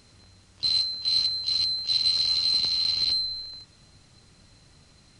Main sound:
doorbell